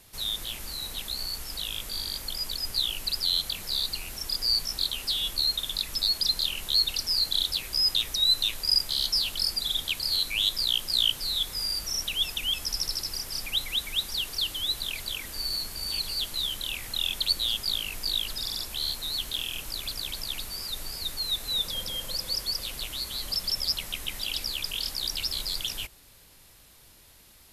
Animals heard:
Eurasian Skylark